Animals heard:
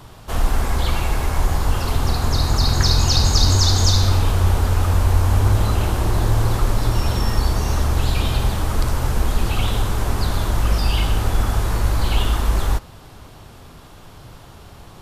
Black-throated Green Warbler, Ovenbird, Red-eyed Vireo